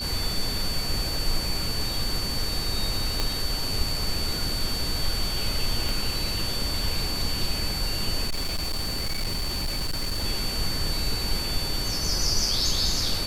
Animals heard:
Black-capped Chickadee, Chestnut-sided Warbler, Rose-breasted Grosbeak, White-throated Sparrow